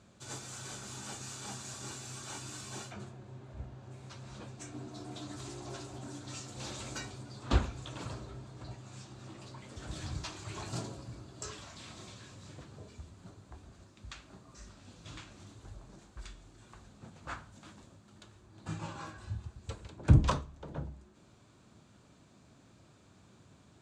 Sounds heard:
door open close, footsteps, running water